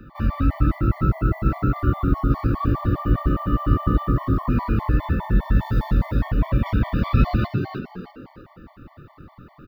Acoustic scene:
car